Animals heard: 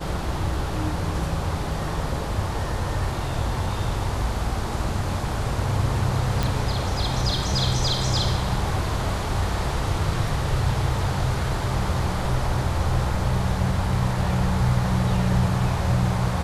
Blue Jay, Ovenbird